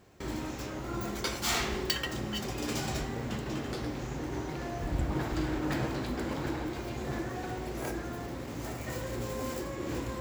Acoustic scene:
restaurant